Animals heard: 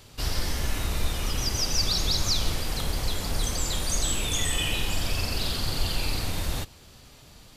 Black-throated Blue Warbler, Blackburnian Warbler, Chestnut-sided Warbler, Ovenbird, Pine Warbler, Scarlet Tanager, Wood Thrush